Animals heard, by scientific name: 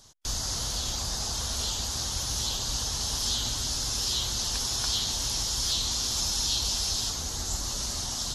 Neotibicen pruinosus